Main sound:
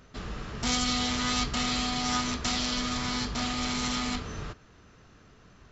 slide rail